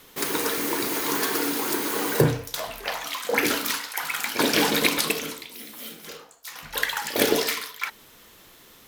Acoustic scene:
restroom